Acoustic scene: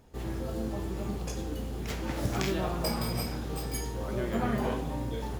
crowded indoor